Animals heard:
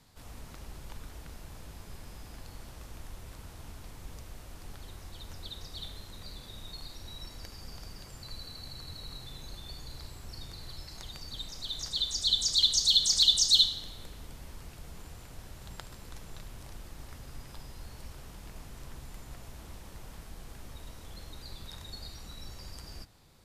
Black-throated Green Warbler, Cedar Waxwing, Ovenbird, Winter Wren